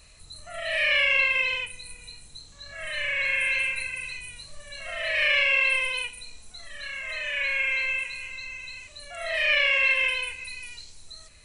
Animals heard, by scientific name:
Adenomera diptyx, Physalaemus albonotatus